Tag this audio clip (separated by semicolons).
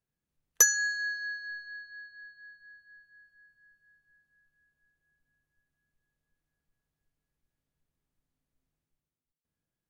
Ab; A-flat; bell; bells; bright; G; G-sharp; hand; instrument; percussion; single